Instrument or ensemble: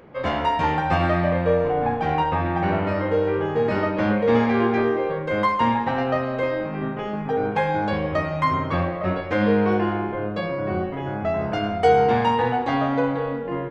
solo piano